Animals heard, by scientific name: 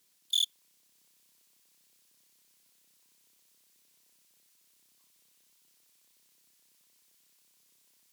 Eugryllodes pipiens